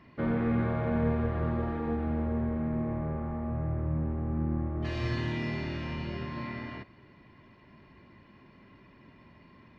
Cymbal's Reverse
A ii, iii, V, vi chord progression with keyboard plugged into Music Maker daw using virtual synthesizer Cymbals Reverse voice and tweaked with parametric equalizer now that I finally learned what that's all about.
meditative, electronic, ambience, sweeping, slow, ethereal, atmosphere, swirling, ambient, moody, pad, strings, cinematic, soundscape, ephemeral, dreamy, synthesizer, synth, flying